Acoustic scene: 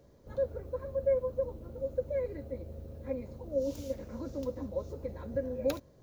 car